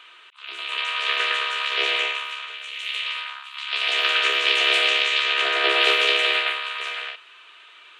RadioAM wah voc ppdelay
Recording of an AM output from AIWA FR-C12 Radio.
Sound postprocessed with PingPongDelay, WahWah and Vocoder using Ableton Live 8.3.
wahwah, pitched, radioAM